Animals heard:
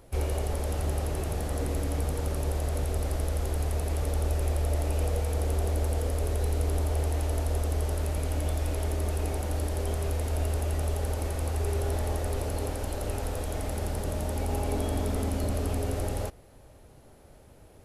Wood Thrush